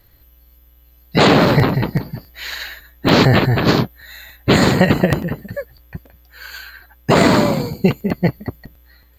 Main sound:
laughter